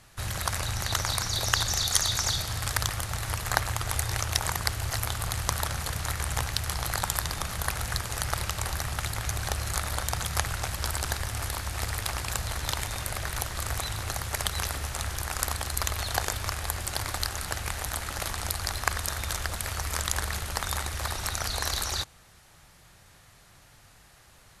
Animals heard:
Ovenbird